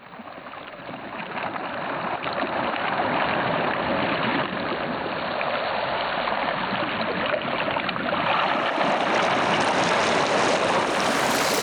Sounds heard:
waves and surf, ocean, water